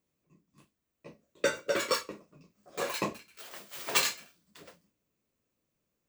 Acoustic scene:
kitchen